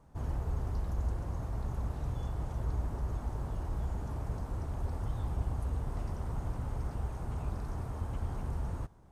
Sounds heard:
bird vocalization and bird call and bird song, animal, bird, wild animals